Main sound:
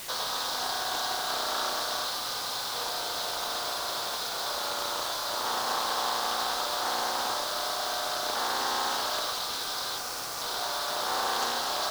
car